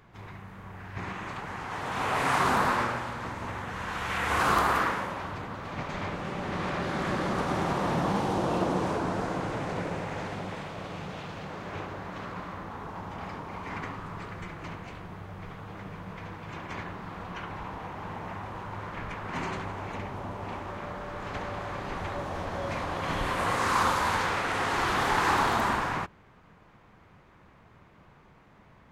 Recorded along the side of Peacekeeper's Way, known locally as the "Sydney Bypass." Throughout the recording, you can occasionally hear a tractor's frame rattling and faint reverse "beep beep" sound; there was construction being done behind me at the time.
At the end, just before I stop recording, I capture a really nice clear sound of the "beep beep" of the tractor's reverse alert.
ambiance, ambient, car, cars, city, driving, field-recording, freeway, highway, motorway, noise, road, street, traffic, truck, trucks, urban